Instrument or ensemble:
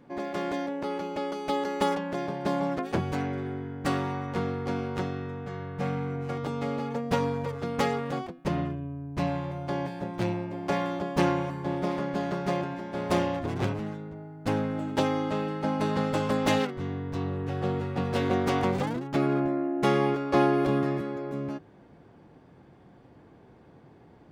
acoustic guitar